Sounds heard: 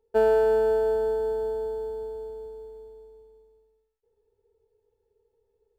acoustic guitar, guitar, plucked string instrument, musical instrument, music